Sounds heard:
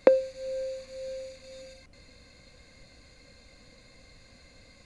keyboard (musical), musical instrument, music